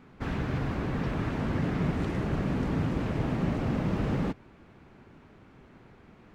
Very windy ambience
loud, wind, windy